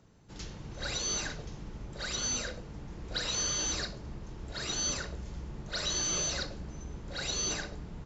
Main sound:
slide rail